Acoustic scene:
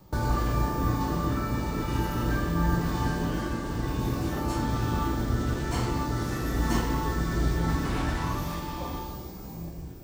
elevator